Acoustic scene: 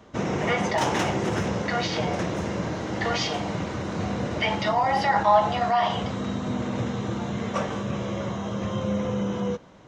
subway